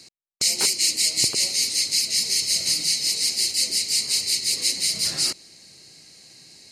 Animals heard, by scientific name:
Cicada orni